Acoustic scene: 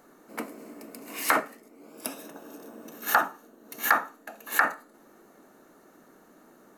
kitchen